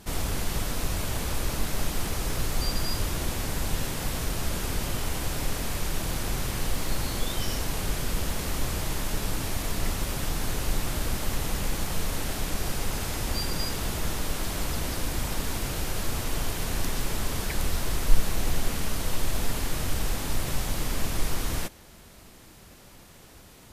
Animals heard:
Black-throated Green Warbler